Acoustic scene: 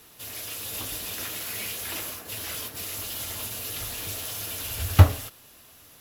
kitchen